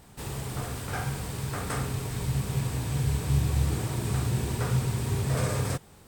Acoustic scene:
elevator